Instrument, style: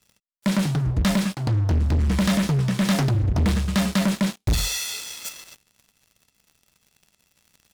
drum kit, soul